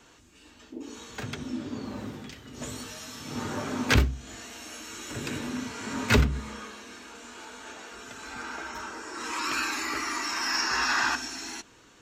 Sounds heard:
vacuum cleaner, wardrobe drawer open close